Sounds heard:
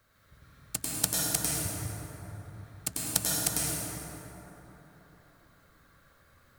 computer keyboard, typing, domestic sounds and home sounds